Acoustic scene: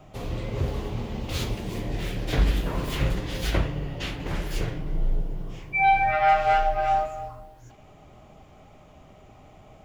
elevator